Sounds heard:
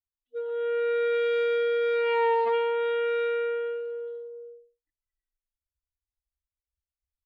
wind instrument and woodwind instrument, musical instrument, music